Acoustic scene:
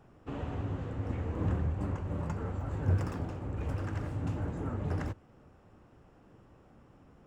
bus